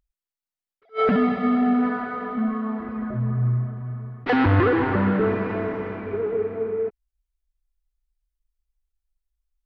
Abstract Guitar
An emulation of an electric guitar synthesized in u-he's modular synthesizer Zebra, recorded live to disk and edited in BIAS Peak.
electric, rock, Zebra, metal, blues, guitar, synthesized, psychedelic